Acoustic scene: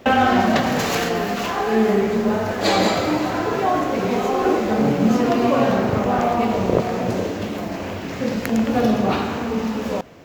crowded indoor